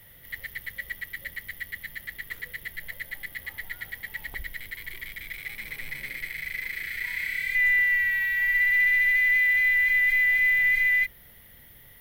FR.CTC.08.CoyuyoS.007.B
intense cicada (Quesada Gigas) ambience